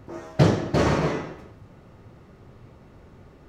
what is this
SCAFF POLES BOUNCE
Some guys were removing scaffolding from my next door neighbours house - they were chucking the scaffolding poles around. These recordings are quite off mic, so there is a bit of street echo in there.